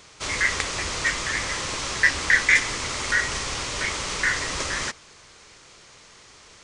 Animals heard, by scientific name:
Boana bischoffi